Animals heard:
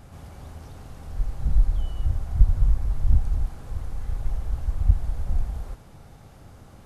Red-winged Blackbird